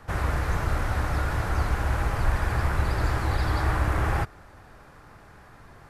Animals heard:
Common Yellowthroat